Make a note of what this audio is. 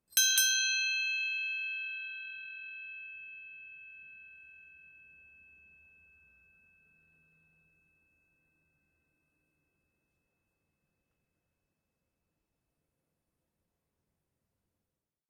Twice beats of a bell.
See also in the package
Mic: Blue Yeti Pro
ship-bell, ring, bell